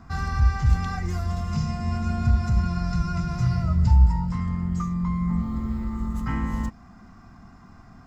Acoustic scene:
car